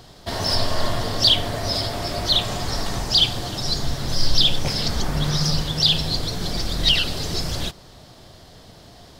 bird ambiance with motorcycle and church bells
field recording with lots of birds @ a village in Spain.
5th recording in a group of seven.